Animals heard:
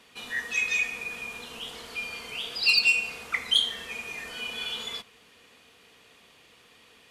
Hawaii Akepa, Iiwi